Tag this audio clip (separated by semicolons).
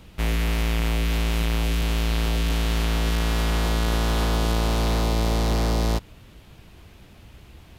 loop; drone; analog; two; cs-15; yamaha; bandpass; synthesizer; voice